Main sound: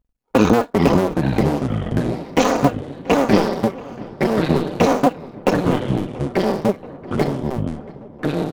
cough